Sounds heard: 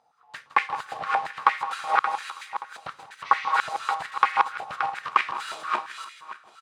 drum kit, percussion, musical instrument, music